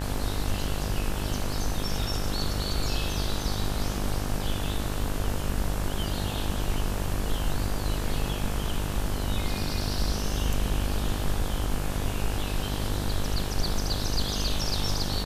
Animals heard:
American Robin, Black-throated Blue Warbler, Eastern Wood pewee, Indigo Bunting, Ovenbird, Red-eyed Vireo